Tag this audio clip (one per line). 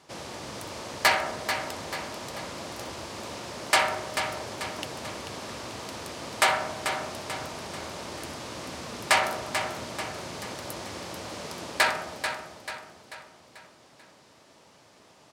metal
dribbling
swoosh
river
beating
sheet